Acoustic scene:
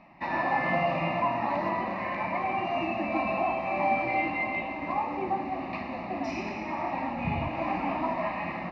subway station